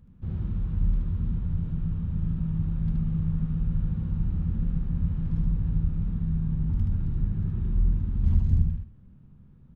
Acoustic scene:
car